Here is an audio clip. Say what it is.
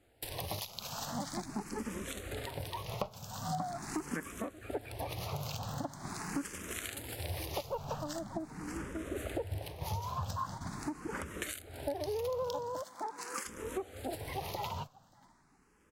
Chicken house2
Sounds of some happy chickens scratching around and eating.